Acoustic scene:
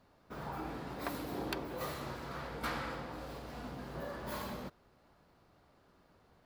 restaurant